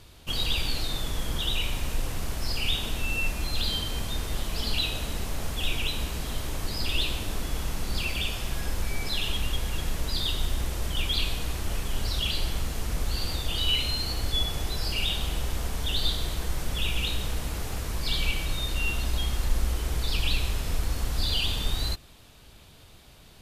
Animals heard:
Black-throated Green Warbler, Eastern Wood pewee, Hermit Thrush, Red-eyed Vireo